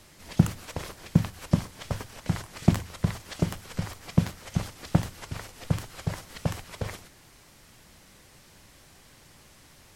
carpet 16c trekkingshoes run
Running on carpet: trekking shoes. Recorded with a ZOOM H2 in a basement of a house, normalized with Audacity.
footstep, footsteps, steps